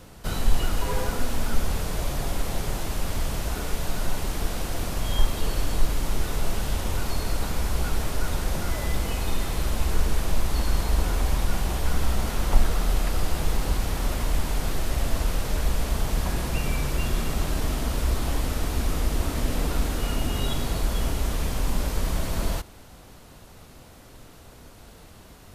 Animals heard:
American Crow, Hermit Thrush